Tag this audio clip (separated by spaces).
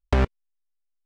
bass lead nord synth